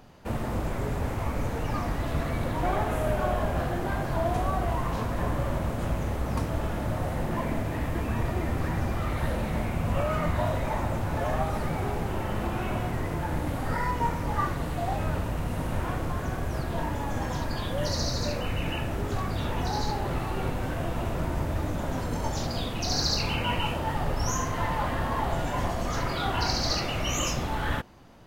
ambient sound street outside
ambiance, ambience, ambient, atmosphere, background, background-sound, field-recording, general-noise, noise, outside, sound, soundscape, street